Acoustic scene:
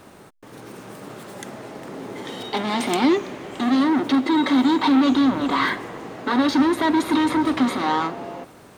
subway station